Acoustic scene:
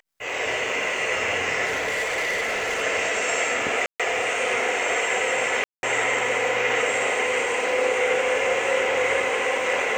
subway